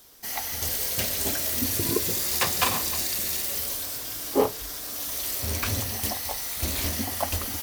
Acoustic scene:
kitchen